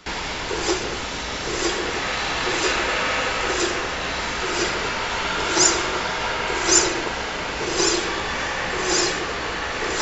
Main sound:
slide rail